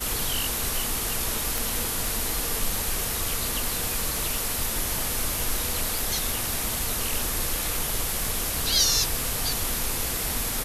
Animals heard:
Eurasian Skylark, Hawaii Amakihi